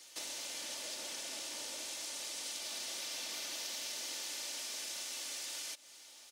field recording of a desert beach in Britanny, France, big waves.
waves, vagues, sea-shore, britanny, plage, sea, beach, atlantic, mer